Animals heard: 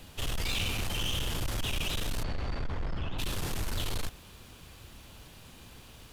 Red-eyed Vireo, Scarlet Tanager